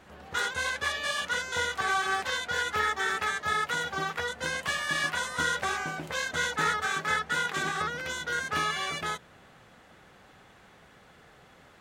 gralles el gegant del pi